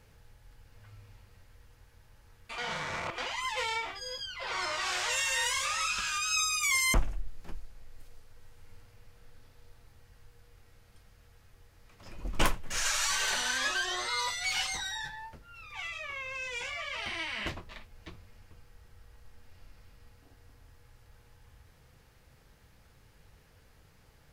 creaky wooden door and handle no clock-middle
Recordings of the epic creaking sounds from my office door. Great effects here for classic horror or just foley for an old house.
This is a old-fashioned six-panel wooden door with a metal handle (not a knob). I installed it in about 2008 or so, and have never oiled the hinge, so it's got a pretty wicked creak now in 2013.
For this recording, I eliminated the clock sound and reduced the mic gain a little, but the door thumps still clip.